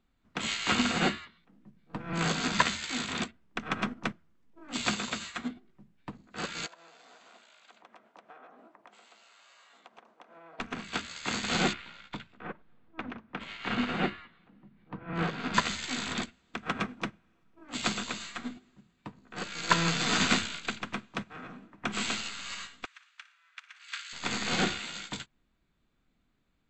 rocking chair final mono
A slow rocking chair who's frightening